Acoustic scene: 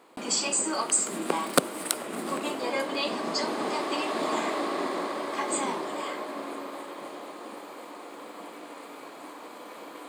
subway